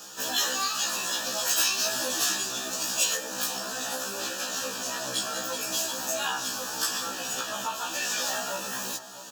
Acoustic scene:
restaurant